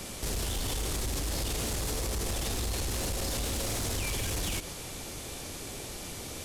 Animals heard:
Baltimore Oriole, Red-eyed Vireo